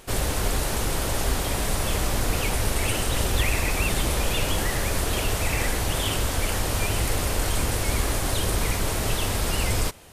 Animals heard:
Black-headed Grosbeak